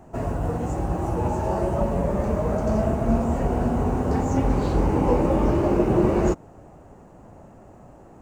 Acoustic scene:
subway